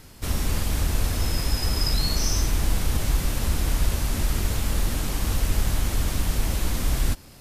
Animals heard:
Black-throated Green Warbler